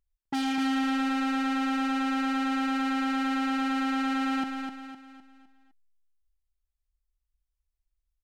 SW-PB-bass1-C4
This is the first of five multi-sampled Little Phatty's bass sounds.
analog, bass, envelope, fat, little, moog, phatty, synthesizer